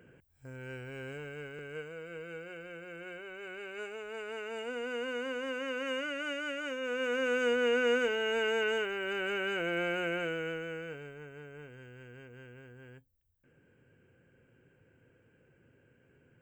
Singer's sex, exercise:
male, scales